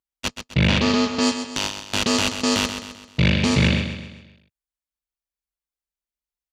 DistortionTones 120bpm04 LoopCache AbstractPercussion
Abstract Percussion Loop made from field recorded found sounds
Abstract, Percussion